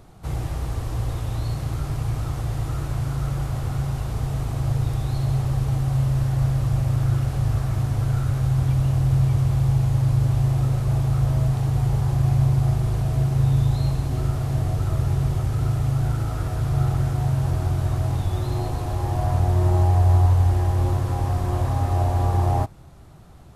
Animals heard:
American Crow, Eastern Wood-Pewee